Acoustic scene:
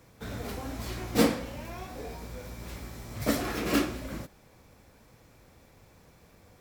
cafe